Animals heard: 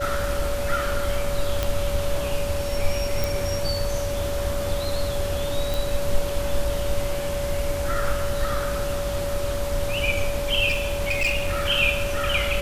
American Crow, American Robin, Black-throated Green Warbler, Eastern Wood pewee, Tufted Titmouse